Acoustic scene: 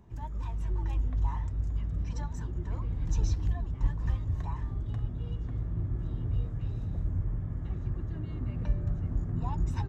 car